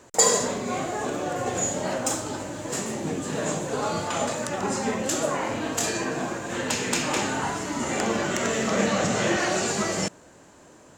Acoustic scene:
cafe